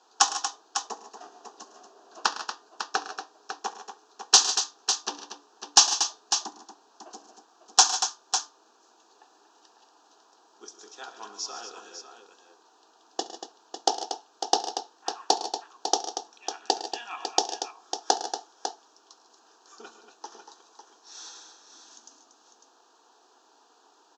2-liter Sprite bottle hitting the top and side of my head
Plastic 2-liter Sprite Bottle bonking my head in various places. Bottle cap is screwed on tightly and label is intact. Recorded indoors with my Sound Blaster Recon3Di internal microphone array via Audacity 2.0.6.
Audible narrations included between and as part of the following list of subclips.
0:00-0:12 - Bottom (harder end) of the bottle on the middle top of my head
0:12-0:27 - Bottom of the bottle against the side of my head above and behind my right ear
0:27-0:41 - Middle of the bottle (label) on the middle top of my head.
0:41-0:53 - Cap end against the middle top of my head.
2-liter, bonk, bottle, container, effect, hit, hollow, plastic, sprite, thud, thunk